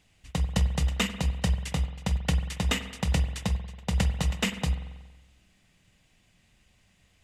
This was a loop I chopped up in Garageband. I don't have a beat slicer so I reduced the loop to its individual hits by zooming in and rearranging it. Then the loop was doubled and different effects applied to mangle it beyond recognition.